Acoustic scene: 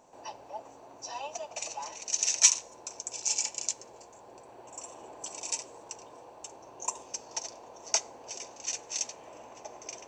car